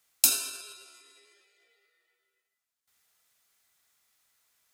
Ottaviano22TurkRideCymbal2705gBow
Ottaviano ride cymbal sampled using stereo PZM overhead mics. The bow and wash samples are meant to be layered to provide different velocity strokes.
stereo, drums, cymbal